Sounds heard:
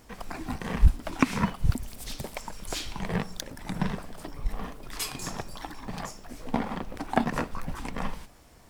livestock and farm animals and working animals, animal